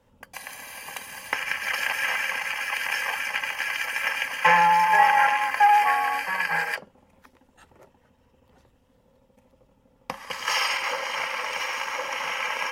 Gramophone, old record player, motor noise, surface static, start stop scratches, pops (2012)
Old, portable gramophone player, motor noise, surface static, various scratches on a 78 record. Sony M10. 2012.
surface-noise, record, gramophone, phonograph, scratch